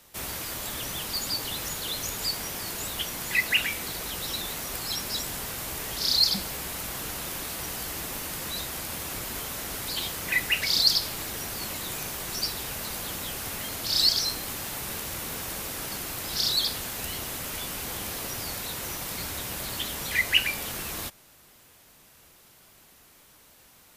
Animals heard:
Common Bulbul